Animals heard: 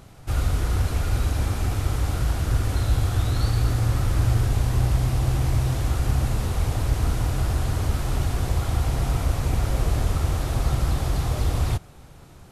American Crow, Eastern Wood-Pewee